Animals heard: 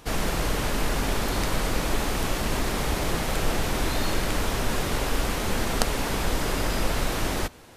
Black-throated Green Warbler, Hermit Thrush